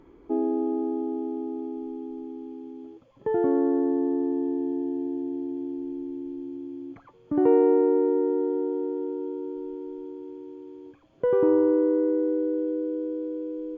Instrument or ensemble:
electric guitar